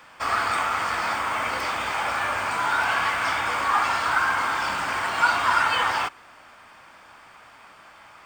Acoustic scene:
residential area